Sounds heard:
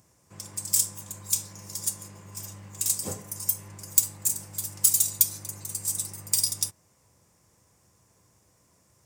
cutlery dishes, microwave